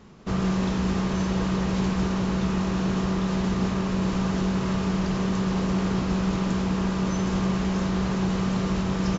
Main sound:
pump